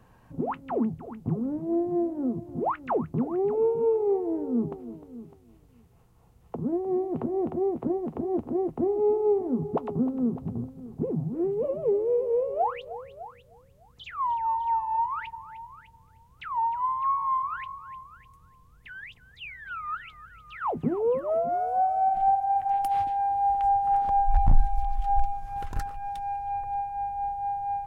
Sounds made with a theremin